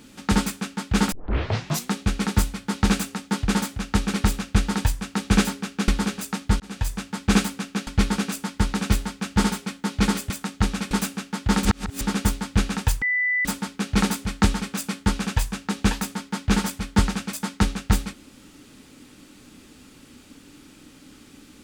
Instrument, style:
drum kit, latin